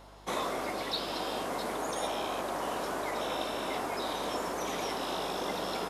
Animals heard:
Red-winged Blackbird